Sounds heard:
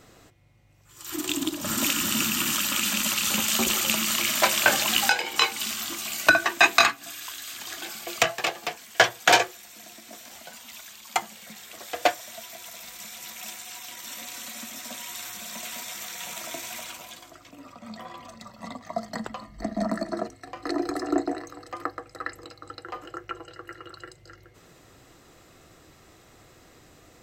cutlery dishes, running water